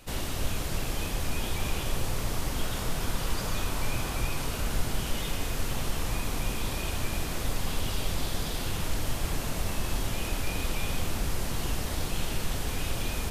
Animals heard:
Ovenbird, Red-eyed Vireo, Tufted Titmouse